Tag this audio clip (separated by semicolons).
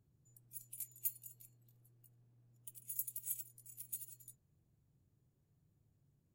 llaves; llavero; ring; key; run; metal